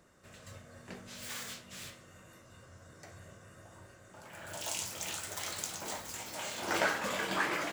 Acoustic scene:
restroom